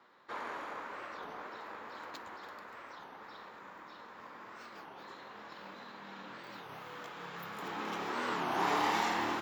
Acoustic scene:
street